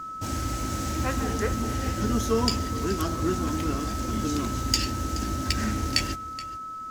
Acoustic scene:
crowded indoor